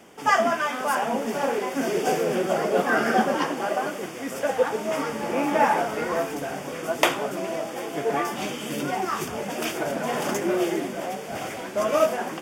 indigenous village small crowd gathered under big hut for meeting families children light walla and windy trees right sometimes spanish voices Colombia 2016
crowd, hut